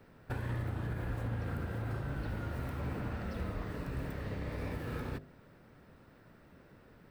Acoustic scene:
residential area